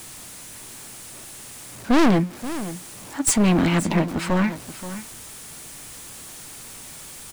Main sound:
speech